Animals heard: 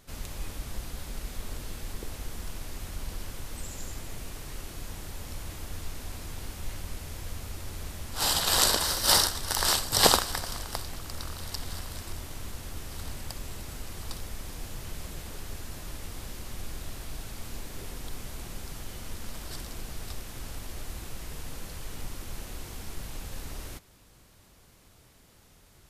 Black-capped Chickadee